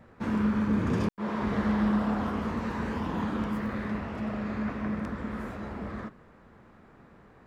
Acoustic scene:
residential area